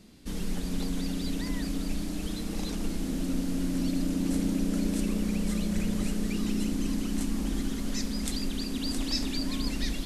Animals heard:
Chinese Hwamei, Hawaii Amakihi